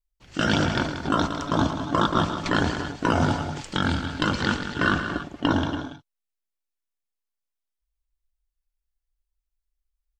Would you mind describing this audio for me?
Wild Boar / Grunting / Squealing
Wild Boar / Grunting / Squealing
Grunting, Squealing